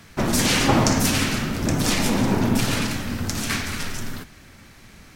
Person Pushing Cart down hallway
Person walking pushing a cart with wheels down concrete hallway. Some reverb.
cart, Free, hallway, pushing, roll, rolling, rolls, Sound, wheel, wheels